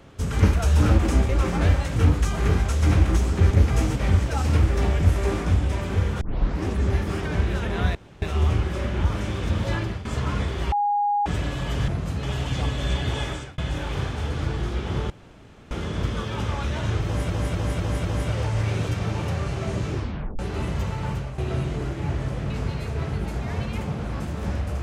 Musikmesse 2011 Walkaround
Binaural recording during a short walk-around at Musikmesse 2011. Recording chain - Panasonic wm-61a capsules - Edirol R09-HR recorder.
binaural, crowd, live, music, musikmesse, trade-show